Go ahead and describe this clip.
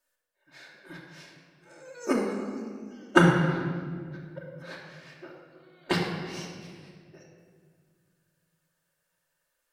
A wounded man is trying to survive.